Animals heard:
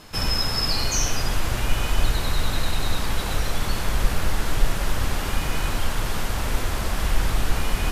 Black-throated Green Warbler, Red-breasted Nuthatch, Winter Wren